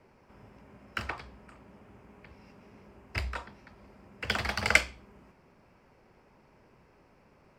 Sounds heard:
keyboard typing